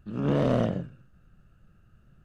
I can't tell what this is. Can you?
Zombie Roar 3
Recorded and edited for a zombie flash game.